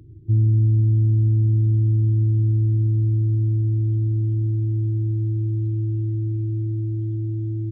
Dist Chr A5th
Standard A 5th chord. A (5th) string open, D (4th) string 2nd fret, G (3rd) string, 2nd fret. Down strum.
distorted-guitar, rhythm-guitar, chords, distorted, rhythm, guitar, guitar-chords, distortion